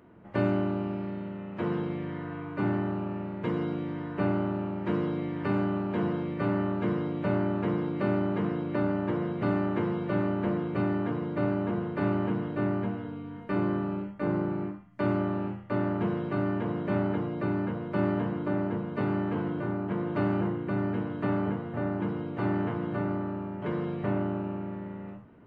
Practice Files from one day of Piano Practice (140502)
Logging, Piano, Practice